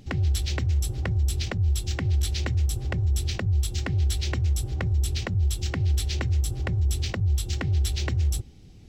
Dark Techno Sound Design 04
Dark Techno Sound Design
Dark, Sound, Techno